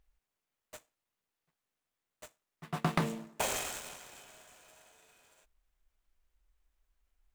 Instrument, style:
drum kit, country